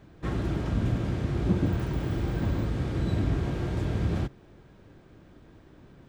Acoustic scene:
subway